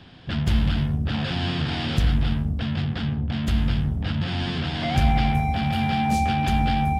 A powerful orchestral metal song.